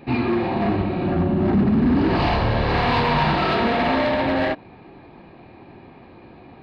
mach g 28lgmp2
A very noisy feedback driven guitar sample made with my Strat and heavy with effects.
electronic, feedback, guitar, loop, monster, music, noise, processed, rhythmic, roar